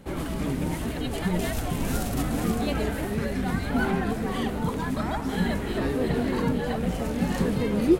gratiferia 01 - quinta normal
Gratiferia en la Quinta Normal, Santiago de Chile. Feria libre, sin dinero ni trueque de por medio. 23 de julio 2011.
chile, gratiferia, market, normal, quinta, santiago, trade